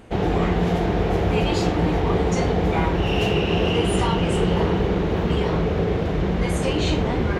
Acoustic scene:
subway